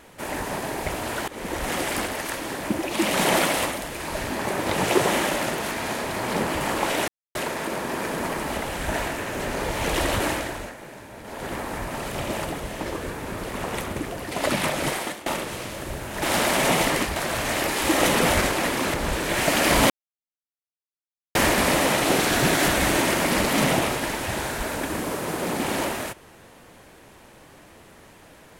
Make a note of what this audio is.
Sea Waves 03
beach, field-recording, sea, waves